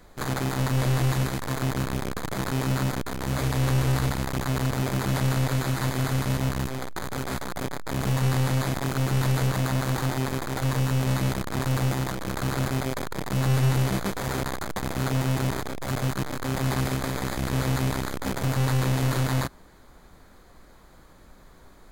This is just noise with "Bitcrusher" and some EQ on it... Sounds like a pair of broken speakers. Like when there was too much base for the speakers to handle, and this is how they sound afterwards...
automation, command, computer, droid, electrical, interface, robotic